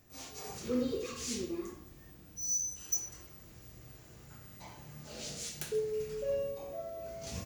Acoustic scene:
elevator